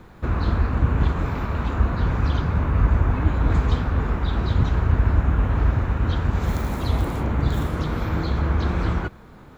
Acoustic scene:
park